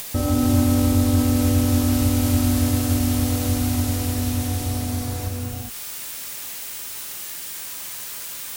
Jesu, Joy Of Man's Desiring (Maas-Rowe Digital Carillon Player)
New bell sounds for you guys. Because I know how much you like them. This time, I have bell songs from the Maas-Rowe Digital Carillon Player, or DCP for short. The DCP uses a series of tuned chime rods that are hit with electronically actuated hammers to produce a series of wonderful sounding hymns and other bell songs. The rods also use electronic pickups, similar to an electric guitar, witch sends their sound to an external amplifier, witch then amplifies the sound and sends it up the bell tower to large Public Address horns where its sound gets heard by people many blocks away from the church. This song here is a beautiful example of what the Maas-Rowe DCP is capable of. I hope you enjoy this, and the other songs from this beautiful carillon.
Carillon-Chimes, Songs, Church-Bells